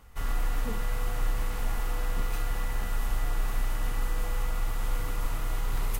Jake the puppy
My 8 week old pup throwing a fit because I walked out of the room for about 5 seconds.
animals, cry, dog, howl, puppy, yelp